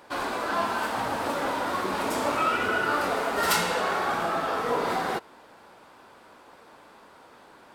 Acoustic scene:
crowded indoor